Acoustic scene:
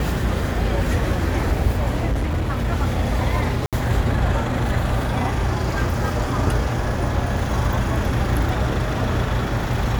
residential area